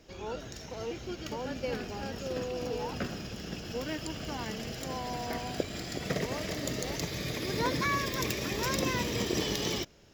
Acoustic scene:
residential area